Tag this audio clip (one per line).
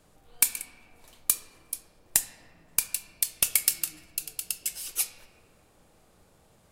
beating
cinema
ufpel
floor
metal
pelotas
bar